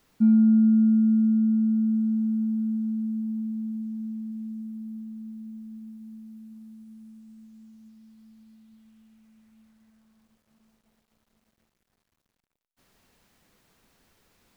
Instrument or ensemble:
vibraphone